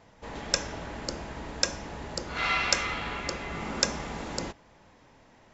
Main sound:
valve